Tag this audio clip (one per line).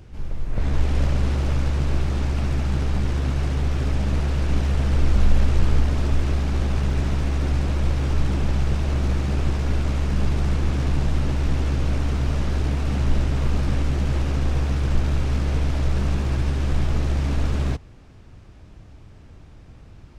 blowing
wind
fan